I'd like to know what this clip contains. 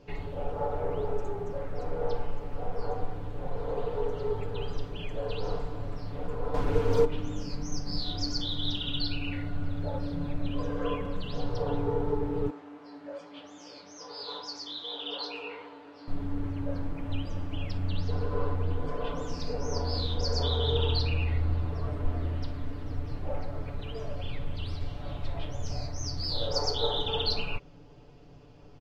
country rural village in mountains birds and distant rooster barking dogs and light traffic Peru, South America
America, country, dogs, mountain, Peru, village